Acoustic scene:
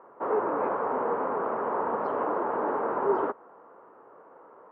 residential area